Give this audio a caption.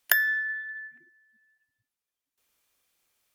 clean la 1
eliasheunincks musicbox-samplepack, i just cleaned it. sounds less organic now.
note, musicbox, sample, toy, metal, clean